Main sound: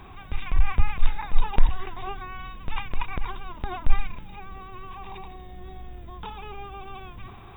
mosquito